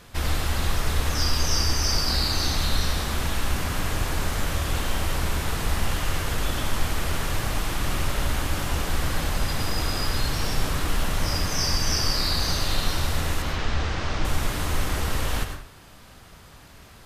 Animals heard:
Black-throated Green Warbler, Louisiana Waterthrush